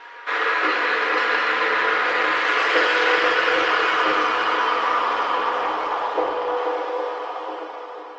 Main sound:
slide rail